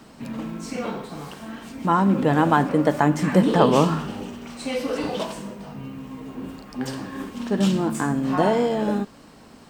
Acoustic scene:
crowded indoor